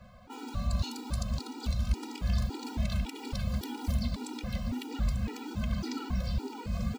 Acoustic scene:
park